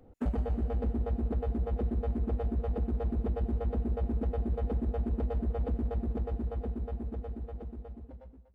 weird synth sound effect for intro or video game
fun, weird, new-age, synthesized, low, bass, intro, ambient, loop